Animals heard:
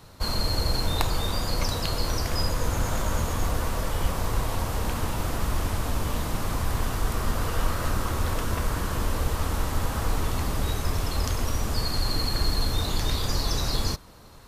Ovenbird, Winter Wren